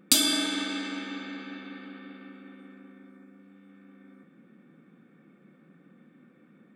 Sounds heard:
crash cymbal, cymbal, percussion, musical instrument, music